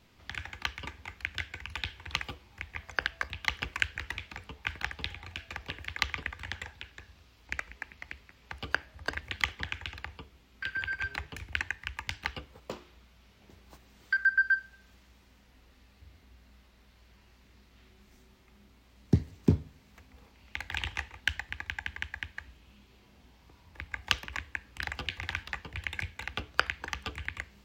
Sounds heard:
keyboard typing, phone ringing